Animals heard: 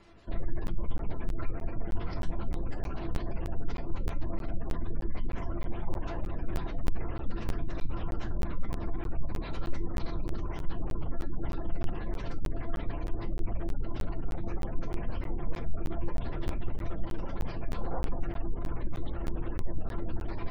Black-throated Blue Warbler